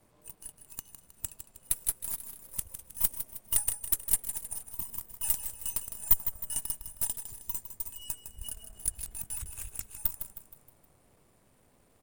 keys rhythm
A student playing around with keys rhytmically at UPF Communication Campus in Barcelona.